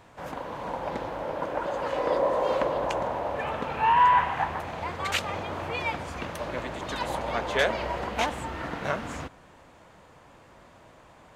hi-fi szczepin 01092013 tennis on lubinska street
01.09.2013: fieldrecording made during Hi-fi Szczepin. performative sound workshop which I conducted for Contemporary Museum in Wroclaw (Poland). Sound of tennis game in Szczepin recreation Center on Lubinska street. Recording made by one of workshop participant.
marantz pdm661mkII + shure vp88